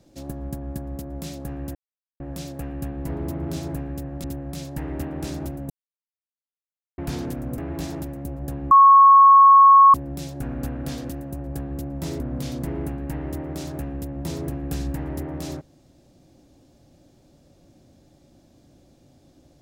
golden offspring
SUN, future, radio, sounds, space, star, wave